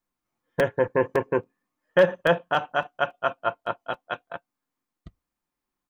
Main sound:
laughter